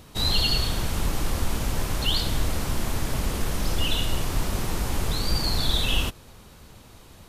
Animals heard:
Eastern Wood pewee, Red-eyed Vireo